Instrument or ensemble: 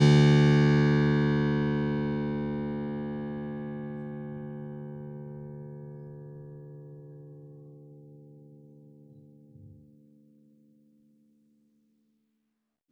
harpsichord